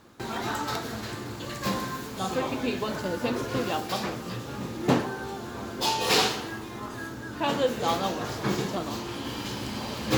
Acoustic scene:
restaurant